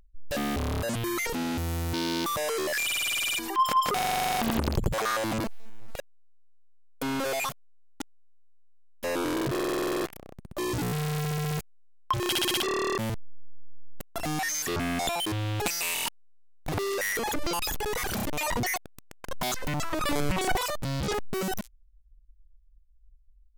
fractal 303 freakout
ReaJS 303 clone modulated by fractal with xy grid overlay, then sliced/cut up into random prime number subdivisions
glitch, 303, noise, chaos